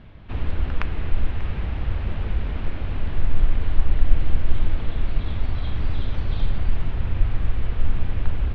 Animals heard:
Black-throated Green Warbler, Ovenbird